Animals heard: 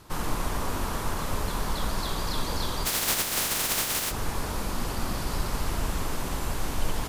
Ovenbird, Pine Warbler